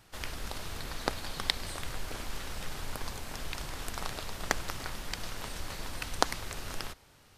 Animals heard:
Ovenbird